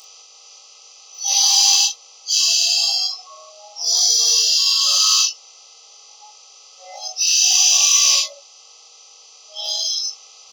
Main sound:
sniff